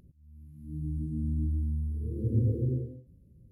Sonified stock prices of Microsoft competing with Google. Algorithmic composition / sound design sketch. Ominous. Microsoft is the low frequency and Google the higher.